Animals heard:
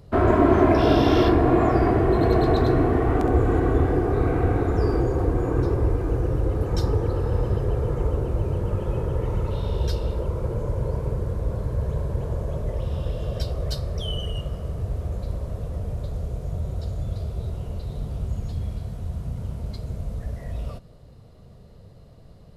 Northern Flicker, Red-winged Blackbird